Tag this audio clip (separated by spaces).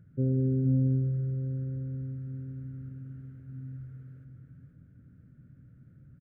flickr kayageum pluck string zither guzheng acoustic zheng kayagum koto